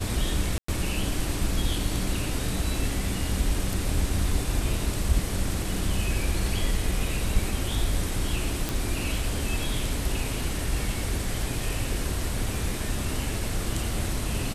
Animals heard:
Scarlet Tanager